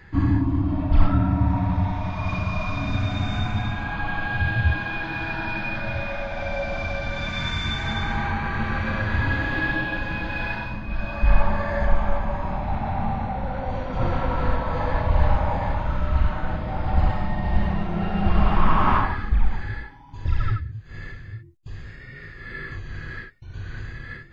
Created in the image synth room of Metasynth. A plan image of Mies van der Rohe's Barcelona Pavilion waqs imported and then echo added. A multi-sampler of my own voice was used to synthesize it in a quarter-tone mapped scale.